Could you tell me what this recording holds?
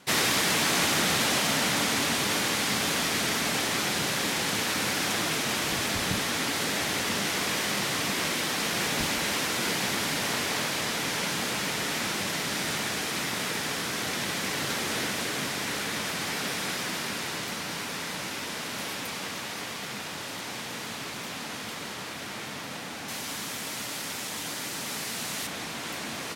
Wind in the Trees, Storm 2
Recording of wind and rain in a storm in south UK, 28th Oct 2013. Wind can be heard blowing through nearby woods and leaves rustling. Mostly white noise hissing with volume rising and falling. Recorded using a Canon D550 out the window/door. The files were edited to remove wind when it directly blows on the microphone.
field-recording, bleak, storm, trees, psithurism, gusts, weather, nature, leaves, wind, rain, gale